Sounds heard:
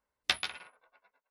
coin (dropping), domestic sounds and home sounds